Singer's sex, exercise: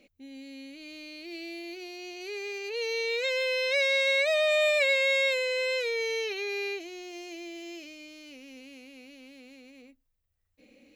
female, scales